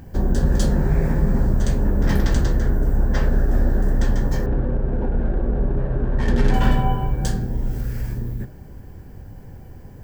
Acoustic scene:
elevator